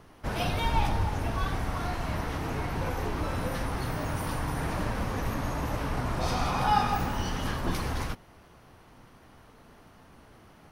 street ambiance brooklyn
Recorded from my Brooklyn balcony. General distant street noise, some voices, wind, car doors. One loud car honk.